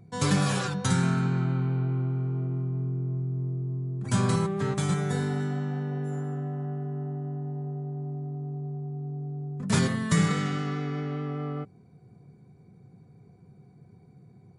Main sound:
guitar